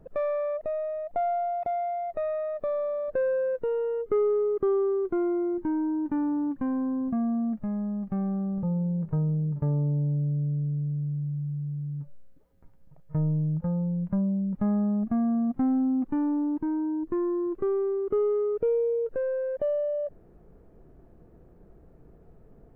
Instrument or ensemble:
electric guitar